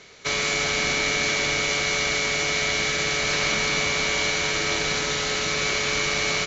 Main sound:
pump